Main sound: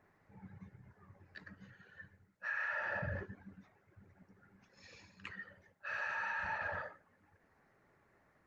sigh